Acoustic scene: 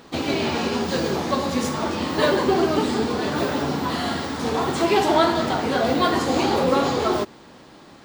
cafe